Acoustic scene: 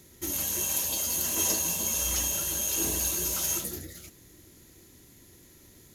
restroom